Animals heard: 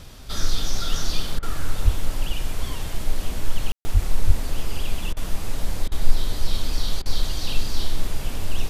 Ovenbird, Red-eyed Vireo